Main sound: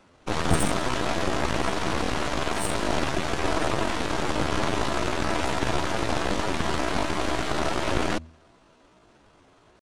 fan